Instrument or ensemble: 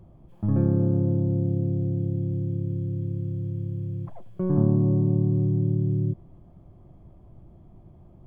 electric guitar